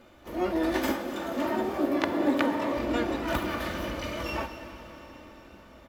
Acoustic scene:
crowded indoor